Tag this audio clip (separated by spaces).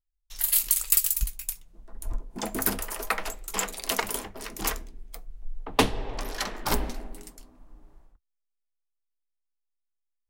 close closing door entrance keys open opening squeak